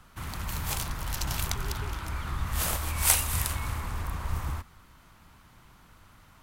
walking through high grass short
walking with a plastic bag through high grass. on the right side is some traffic going.